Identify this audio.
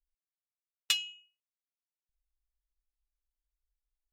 Hitting Metal 06
dispose, garbage, hit, impact, iron, metal, metallic, rubbish